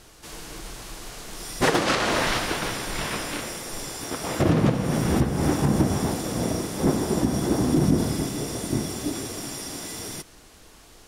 Korea Seoul Rain Thunder Firealarm 1
alarm, raining, south-korea, seoul, bell, thunderstorm, ringing, firealarm, alert, korean, rural, southkorea, thunder, field-recording, korea, city, rain